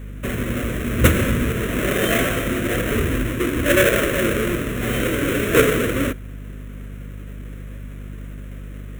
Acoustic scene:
subway station